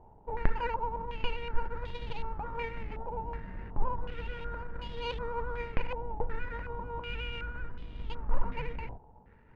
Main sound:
mosquito